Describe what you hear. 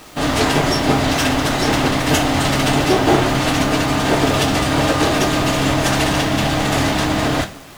Recorded on an empty school bus with clanky disabled equipment nearby
ambience, truck